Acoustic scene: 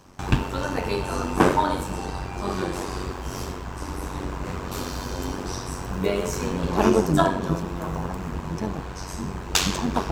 restaurant